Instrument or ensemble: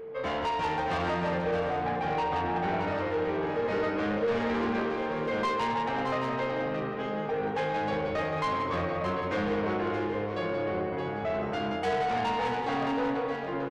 solo piano